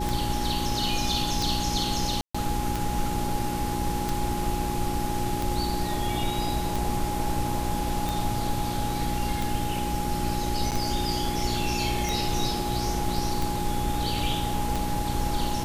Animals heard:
Eastern Wood pewee, Indigo Bunting, Ovenbird, Red-eyed Vireo, Wood Thrush